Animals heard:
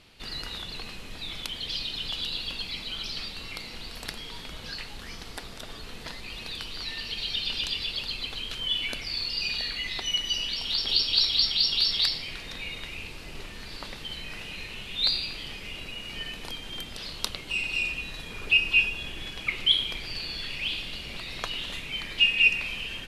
Apapane, Hawaii Amakihi, Hawaii Creeper, Iiwi, Red-billed Leiothrix